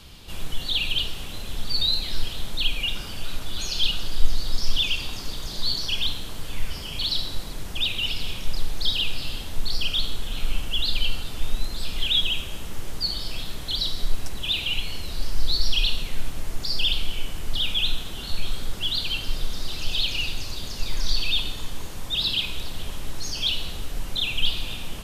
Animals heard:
American Crow, Eastern Wood pewee, Ovenbird, Red-eyed Vireo